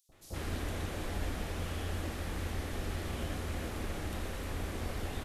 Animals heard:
Red-eyed Vireo